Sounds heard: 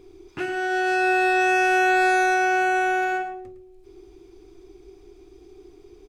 bowed string instrument, musical instrument, music